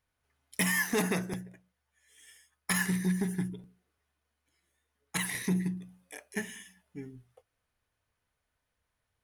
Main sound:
laughter